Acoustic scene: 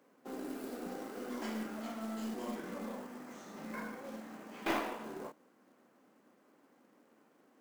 restaurant